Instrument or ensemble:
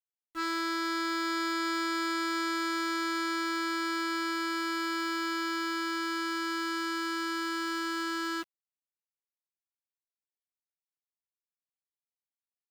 accordion